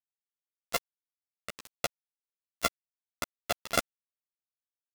Cable Connection
Plugging in a cable.